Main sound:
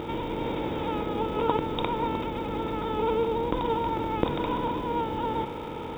mosquito